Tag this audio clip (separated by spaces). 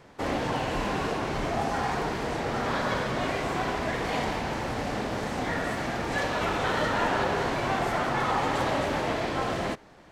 Canada Montreal space mall center shopping heavy people steps echo open